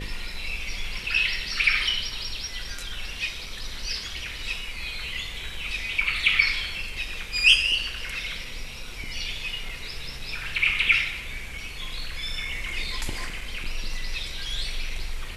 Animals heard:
Apapane, Hawaii Amakihi, Iiwi, Omao